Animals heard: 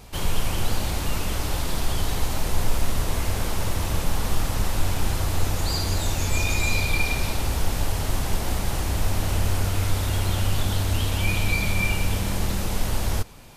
Black-and-white Warbler, Eastern Wood pewee, Tufted Titmouse